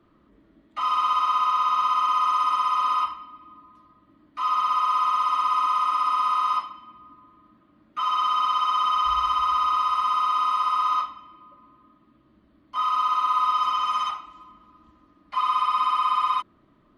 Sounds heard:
bell ringing, footsteps, light switch, phone ringing